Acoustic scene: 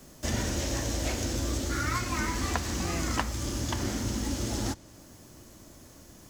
restaurant